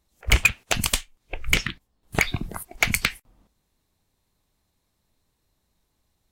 bones popping. actually broke my wrist for this sound effect!
Enjoy!